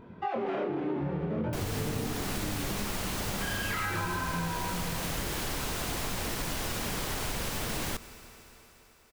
39 second mixup
One of a group of three short pieces using arbitrarily generated pitches of various synthesized resonant tones manipulated in real time (random synth glitch?). Then I take out the parts I don't like.